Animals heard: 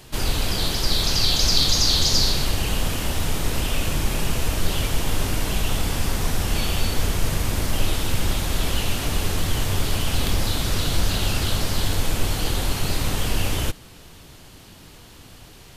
Black-throated Green Warbler, Ovenbird, Red-eyed Vireo